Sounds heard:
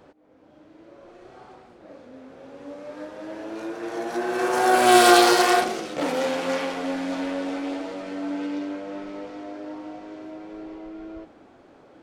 accelerating and revving and vroom, engine